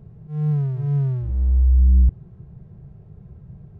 130 super grumble bass 04
super sub grumbly bassline